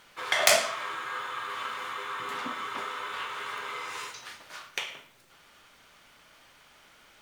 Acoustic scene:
restroom